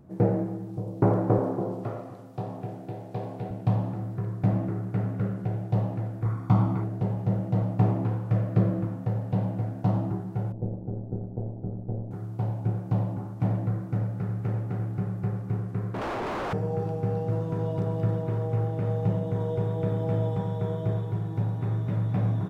Shaman Frame Drum with Om Mantra Chanting 1
130-bpm, chant, chanting, drum, drum-loop, drums, healing, journey, mantra, percussion, percussion-loop, percussive, shaman, shamanic, sound, vibration